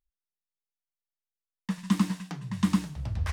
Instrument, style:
drum kit, hiphop